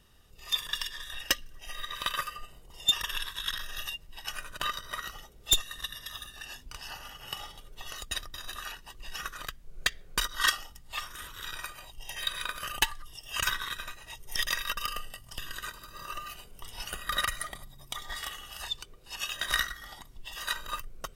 knife on plate
A sort of metal-on-concrete grinding/scraping sound, made by running a knife over a ceramic plate.
grinding, knife, plate, scraping, screeching